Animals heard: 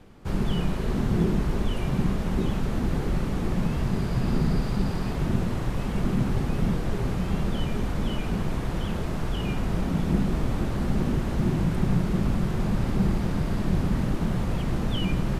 American Robin, Dark-eyed Junco, Red-breasted Nuthatch